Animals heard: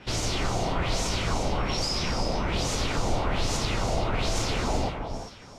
Black-throated Green Warbler